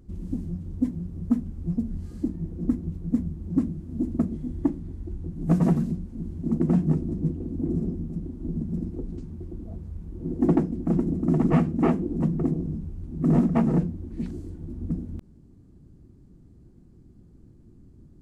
baby heartbeat 0414
Sounds leading up to the birth of a baby, fetal heart microphone recorded with DS-40.